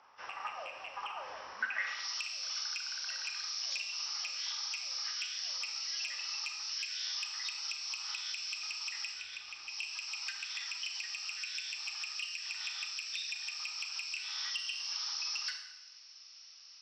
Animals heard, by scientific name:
Boana prasina, Physalaemus cuvieri, Sphaenorhynchus surdus